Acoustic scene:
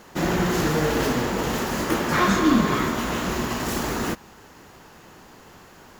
subway station